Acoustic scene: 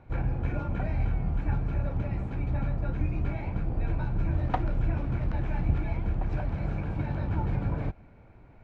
car